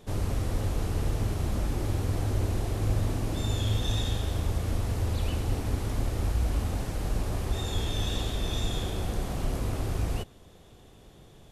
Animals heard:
Blue Jay, Red-eyed Vireo